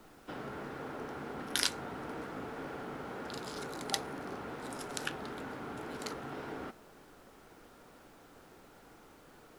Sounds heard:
crack